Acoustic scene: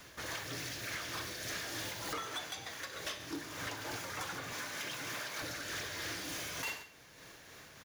kitchen